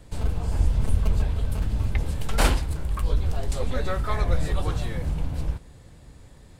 Distant Russian trap music heard from a train cabin. Khabarovsk - Yerofey Pavlovich
In corridor. Train steward is listening to trap music in her personal cabin. Sub-divided hi-hats. Moving through the wagon, some radio interference. Recorded with Tascam DR-40.